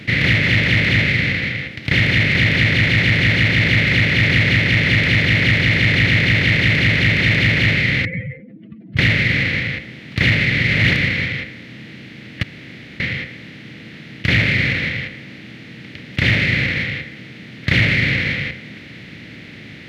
Punchy Laser Fire
A loud, punchy laserfire sound effect.
Created using a generic toy laser gun and heavy pitch moulization in Audacity.
Laserfire, Lasergun, Lazer, SciFi, Sound, hi-tech